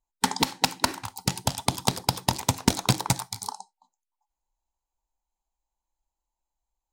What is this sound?
Angry PC computer user - wild mouse click scrolling
agression, angry, audio, click, clicking, computer, crazy, impact, loser, lost, mad, mind, mouse, nerd, pc, scrolling, slamming, table, weird, wild